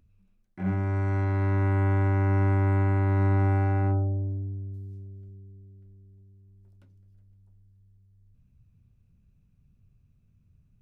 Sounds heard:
bowed string instrument, musical instrument, music